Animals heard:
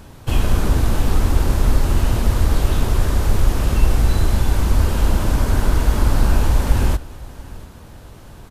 Hermit Thrush, Red-eyed Vireo